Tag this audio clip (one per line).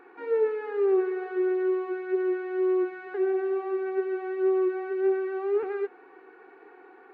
ethnic
synthesizer
viet-nam
vocal